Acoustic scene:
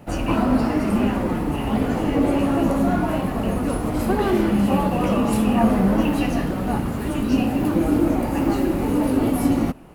subway station